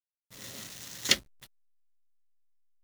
The sound of a metal window sliding closed.